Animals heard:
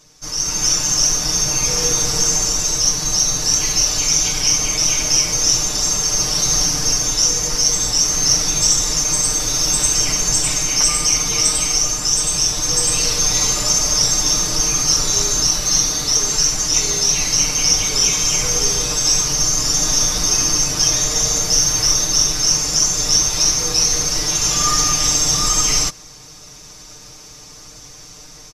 Black-throated Antbird, Cinereous Tinamou, Scaled Pigeon, Undulated Tinamou, White-winged Becard, unidentified bird